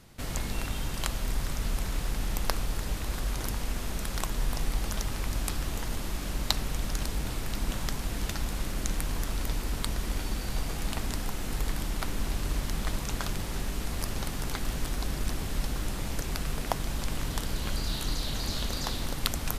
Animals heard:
Black-throated Green Warbler, Hermit Thrush, Ovenbird